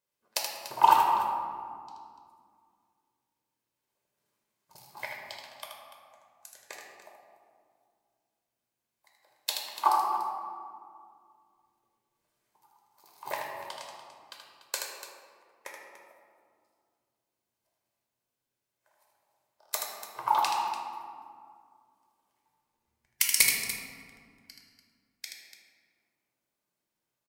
Various S&W Model 39 handling sounds
Various handgun handling sounds recorded with a TASCAM DR-07 MkII, inside of a small bathroom. You can hear the natural reverb.
An out of town friend came in for a business meeting, brought his S&W; Model 39 handgun. As you can tell, I can't answer further questions about it since it's not mine. I grabbed some quick sounds of it though
I can guess some sounds though
0:00 - Holster sounds, drawing, and holstering
0:21 - Hammer cocking? Decocking
0:34 - Pulling the slide?
0:39 - Safety?
0:41 - Inserting ammo into the magazine
1:09 - Removing ammo from magazine, followed by ammo jingle
39, Smith, Smith-and-Wesson